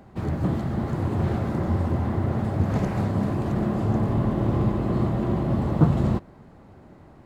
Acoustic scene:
bus